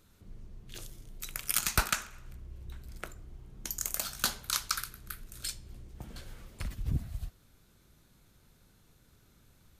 Me standing on broken glass. Useful for broken bones etc.
crunching, Glass, broken, cracking